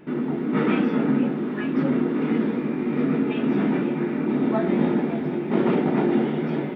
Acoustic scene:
subway